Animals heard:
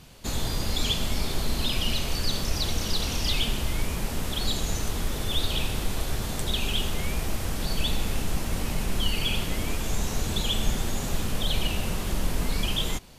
Black-and-white Warbler, Black-capped Chickadee, Eastern Wood pewee, Ovenbird, Red-eyed Vireo, Tufted Titmouse, Winter Wren